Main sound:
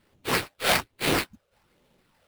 sniff